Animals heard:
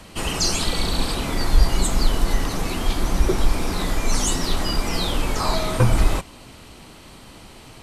House Wren